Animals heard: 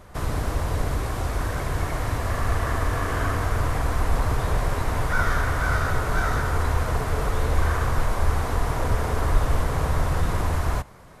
American Crow, Red-bellied Woodpecker, unidentified bird